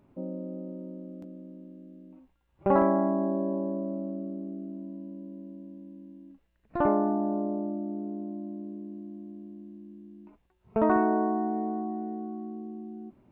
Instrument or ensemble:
electric guitar